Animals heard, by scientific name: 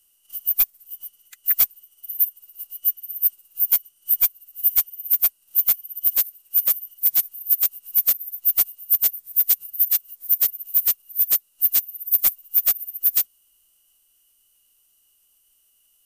Platycleis intermedia